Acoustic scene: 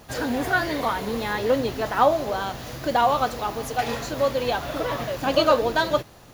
restaurant